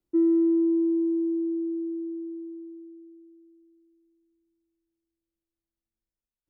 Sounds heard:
mallet percussion, percussion, musical instrument, music